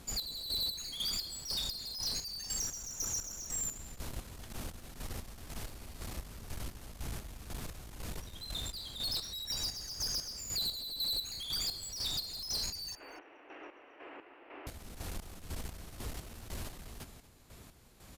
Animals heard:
Winter Wren